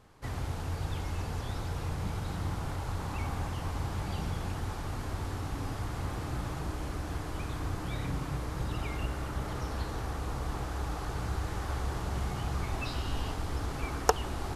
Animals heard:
Gray Catbird, Red-winged Blackbird